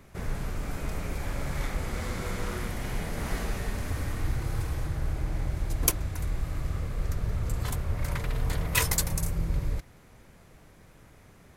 Group A A-FieldRec
Field Recording for the Digital Audio Recording and Production Systems class at the University of Saint Joseph - Macao, China.
The Students conducting the recording session were: Ip, Henry Chi Chong; Lam Song Kit; Vong Wang Cheng; Lam Hao San; Lao, Thomas Chon Hang
field-recording, Garden, macao, soundscape